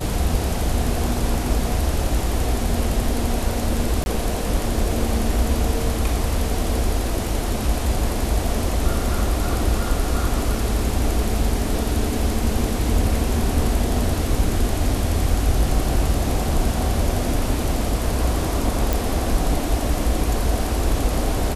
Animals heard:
American Crow